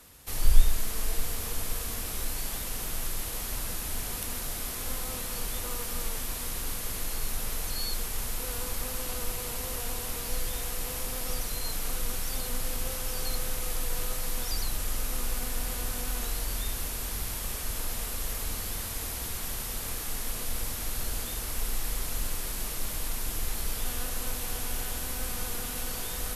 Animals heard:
Hawaii Amakihi, House Finch, Warbling White-eye